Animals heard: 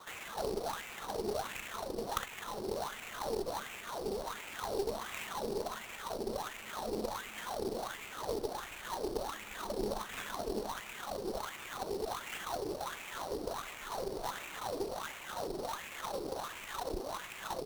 Black-throated Green Warbler, Blue-headed Vireo, Ovenbird